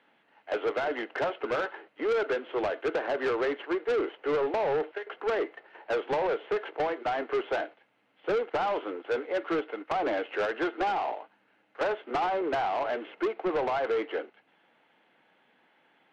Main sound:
beep or bleep